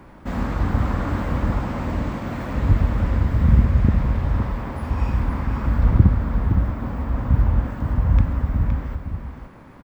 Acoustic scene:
residential area